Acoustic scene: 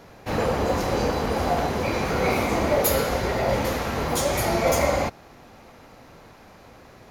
subway station